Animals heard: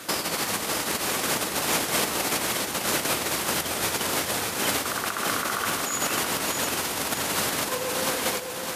Northern Flicker, Pacific-slope Flycatcher